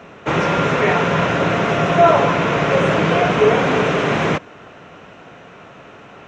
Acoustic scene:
subway